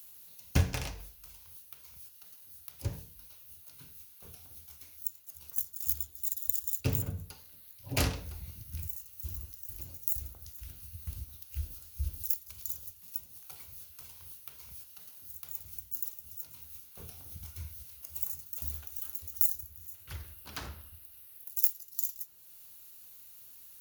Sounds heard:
door open close, footsteps, keychain